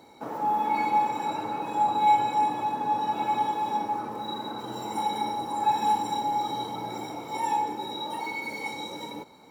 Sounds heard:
screech